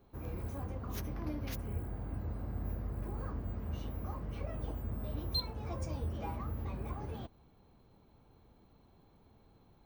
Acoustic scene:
bus